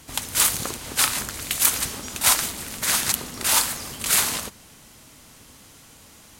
me walking on dry leaves in a forest in early spring
birds, field-recording, footstep, forest, leaves, step, walk, walking